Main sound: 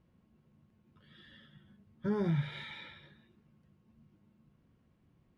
sigh